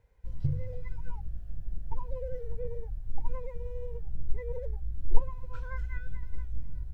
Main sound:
mosquito